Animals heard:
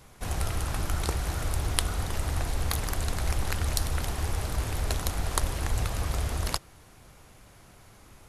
American Crow